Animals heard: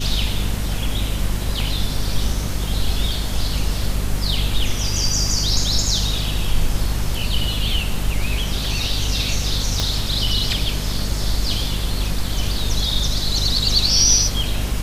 Black-throated Blue Warbler, Chestnut-sided Warbler, Mourning Warbler, Ovenbird, Red-eyed Vireo, Scarlet Tanager